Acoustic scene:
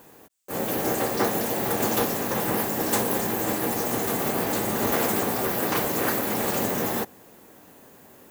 kitchen